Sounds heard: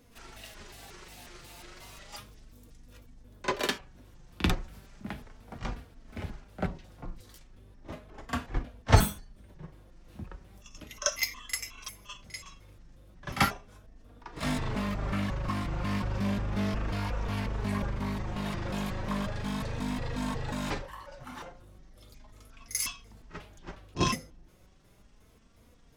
coffee machine, cutlery dishes, footsteps, running water